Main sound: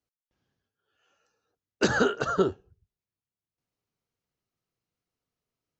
cough